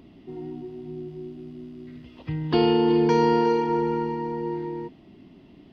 chordal meandering 5
ambient, guitar